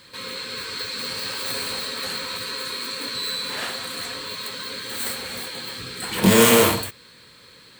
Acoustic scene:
kitchen